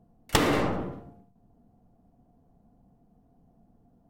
Appliance-Clothes Dryer-Door-Slammed Shut-01
The sound of a clothes dryer door being slammed shut.